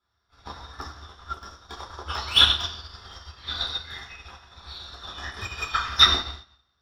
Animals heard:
Hawaii Akepa, Iiwi, Omao